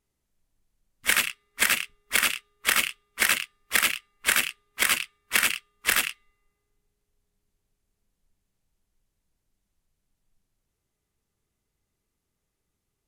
Nikon shutter D80 & D7100
from 0:00 to 1:00 = Nikon shutter D80 /
from 1:00 to end = Nikon shutter D7100
D7100, D80, nikon, photo, shutter, sound